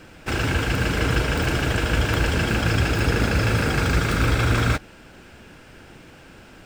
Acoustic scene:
residential area